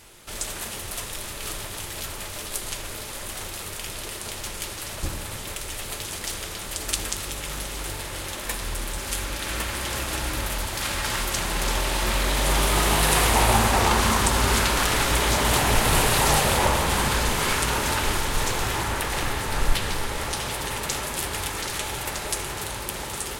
Date: 21st Feb 2013
It's late at night and it starts raining in Sevilla. It's been cloudy all day! There are some cars, vans and pedestrians around.
It may need a lo-cut filter to remove some subtle wind noises.
Es tarde por la noche y comienza a llover en Sevilla. ¡Ha estado nublado todo el día! Alrededor hay algunos coches, furgonetas y viandantes.
Puede necesitar un filtro paso alto que quite algunos sonidos sutiles de viento.
Zoom H4N, windscreen, millenium stand.